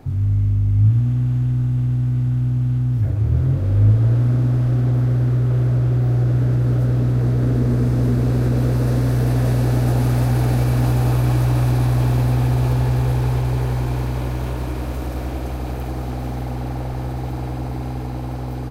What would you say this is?
FP Inside A Drainage Pipe
Recorded inside a plastic drainage pipe with a home-made binaural microphone.
binaural, drain, dripping, sewer, water